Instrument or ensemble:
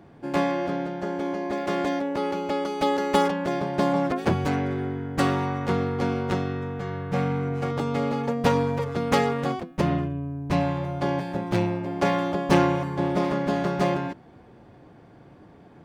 acoustic guitar